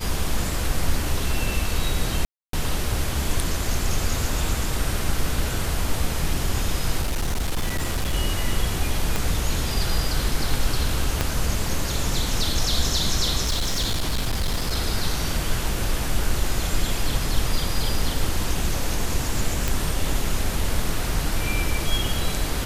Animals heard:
Black-throated Green Warbler, Blackburnian Warbler, Hermit Thrush, Ovenbird